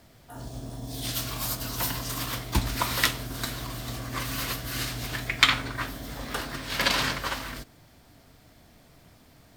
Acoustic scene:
kitchen